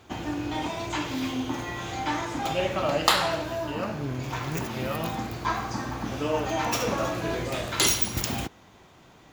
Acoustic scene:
cafe